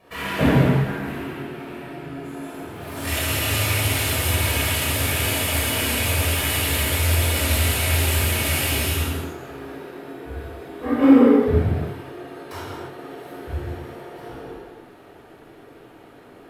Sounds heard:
light switch, running water, toilet flushing